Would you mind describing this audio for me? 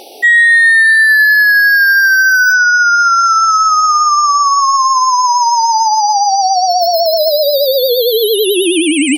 Generated with Cool Edit 96. Sounds like a ufo taking off. Frequency actually C6 I believe. Accidentally overwrote file names... oops.
tone, mono, ufo, multisample